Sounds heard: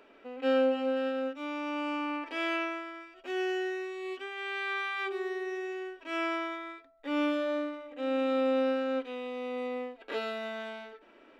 bowed string instrument, musical instrument, music